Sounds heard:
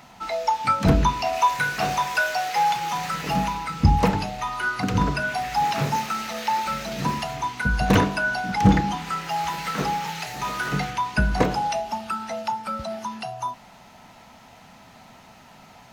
door open close, phone ringing, toilet flushing